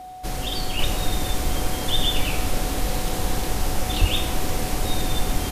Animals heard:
Black-capped Chickadee, Red-eyed Vireo